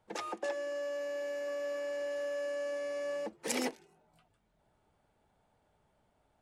Label Printer - Printing a Label
A labeled label-printer printing a small printed label.
electronic, labeled, printer, printing, label, print